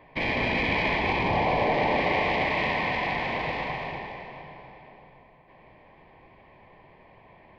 A remix of daveincamas' AirHoseDisconnect. I pitched the sound way down and added some reverb.
air, depressurization, hose